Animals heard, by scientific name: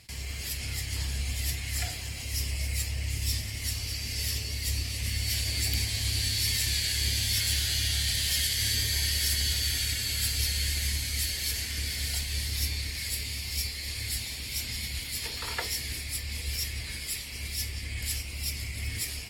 Acanthoventris drewseni